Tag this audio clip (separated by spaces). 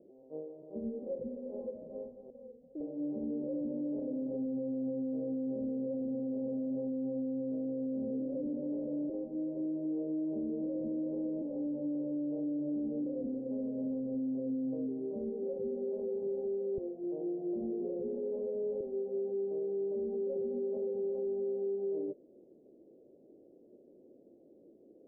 electro loop triphop trip hop voice